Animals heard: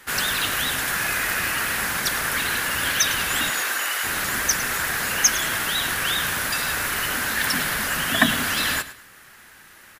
Red-backed Scrub-Robin